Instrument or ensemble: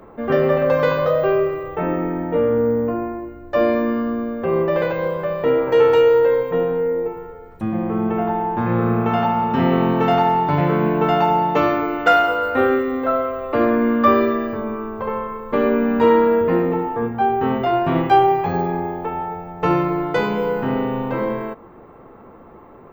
solo piano